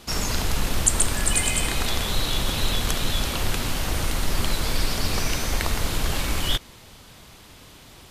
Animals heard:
Black-throated Blue Warbler, Unknown Mammal, Veery, Wood Thrush, Yellow-rumped Warbler